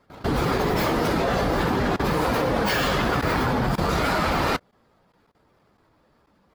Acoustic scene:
restaurant